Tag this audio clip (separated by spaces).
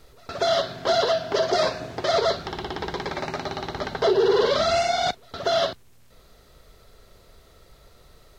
broken malfunction domain abuse